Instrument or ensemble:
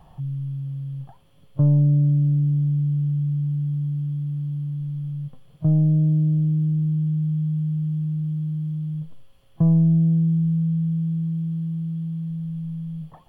electric guitar